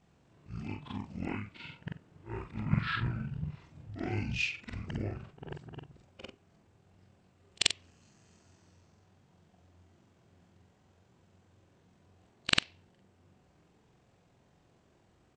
Electric light activation buzz y switch
Turning on a light bulb via switch. Rode NTG-2, Tascam-DR-60D
electrical-buzz, light-swith, on-off